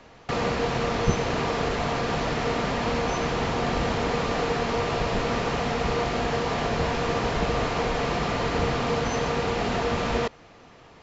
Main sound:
fan